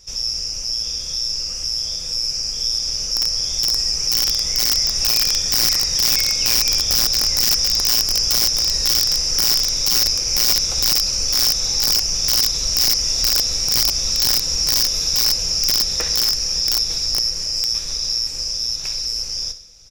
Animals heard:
Black-faced Antthrush, Hauxwell's Thrush, Piratic Flycatcher, Screaming Piha